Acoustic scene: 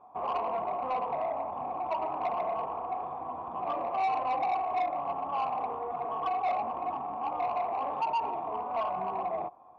cafe